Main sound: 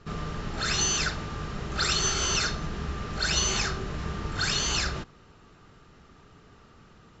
slide rail